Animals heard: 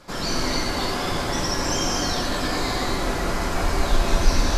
Great Kiskadee, Rufous-collared Sparrow, Yellow-backed Oriole